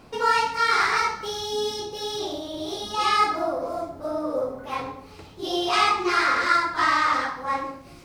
VOC 150310-0960 PH EthnicMusic
Traditional music and dance performed by native people from Banaue (Philippines).
Recorded in March 2015 in Banaue (famous place for its beautiful rice terraces in Philippines).
Recorder : Olympus LS-100 (internal microphones)
Philippines, ethnic, drums, Batad, instruments, drum, language, field-recording, tribal, song, Ifugao, traditional, tribe, Banaue, percussions, gong, music, dance, gongs, native